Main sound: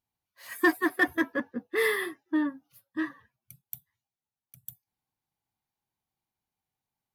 laughter